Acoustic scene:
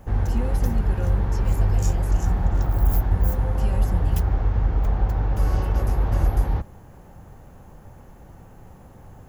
car